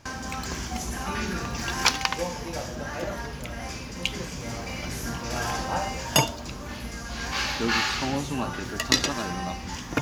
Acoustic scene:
restaurant